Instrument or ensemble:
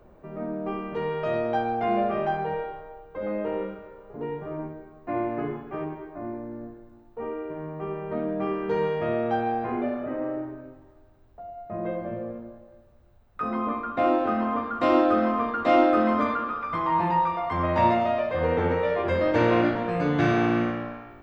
solo piano